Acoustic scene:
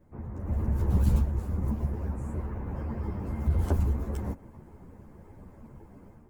car